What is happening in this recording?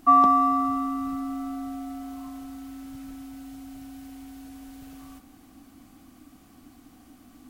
Train Wheel Impact Contact Mic - 2
An impact on a train wheel with a contact mic